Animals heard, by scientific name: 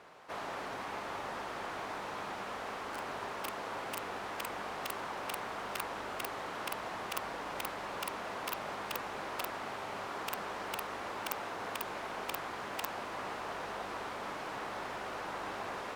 Antaxius spinibrachius